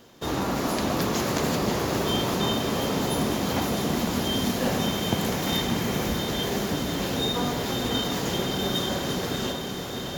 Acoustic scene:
subway station